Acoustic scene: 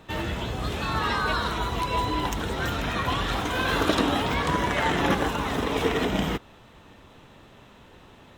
park